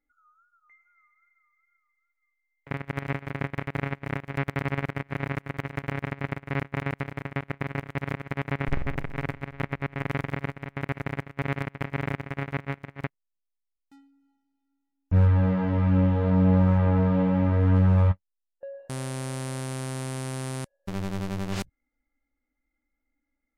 I made this with an old-fashioned sysntheseizer.